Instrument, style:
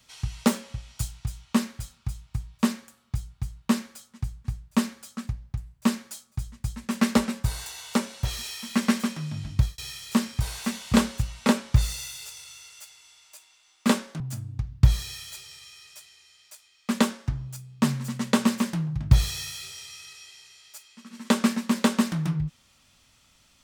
drum kit, rock